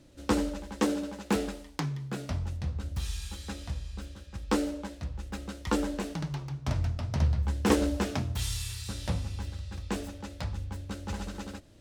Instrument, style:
drum kit, latin